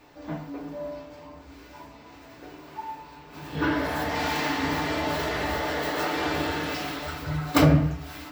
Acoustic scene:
restroom